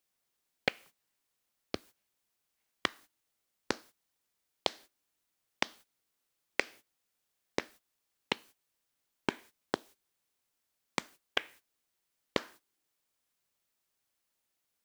Sounds like punching a body. Recorded with a Zoom H2.